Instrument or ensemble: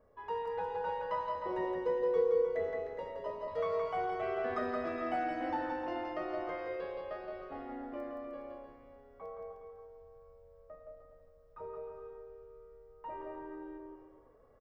solo piano